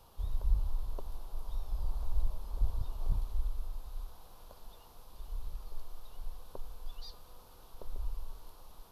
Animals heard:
Hawaii Amakihi